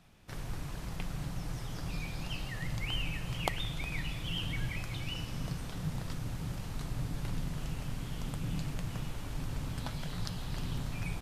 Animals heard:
Chestnut-sided Warbler, Mourning Warbler, Rose-breasted Grosbeak